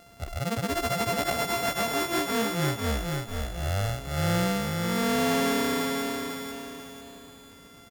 Created by cranking a filter to max resonance, adding distortion, then slowly sweeping the frequency control on a bit crusher.